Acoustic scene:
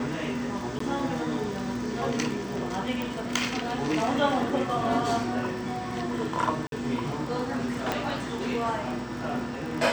cafe